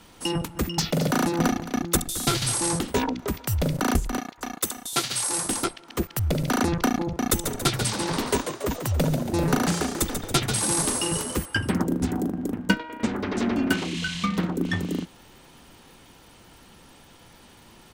This loop has been created using the program Live included Ableton 5and krypt ensamble electronic sequencer drums plug in in the packet of reaktorelectronic instrument 2 xt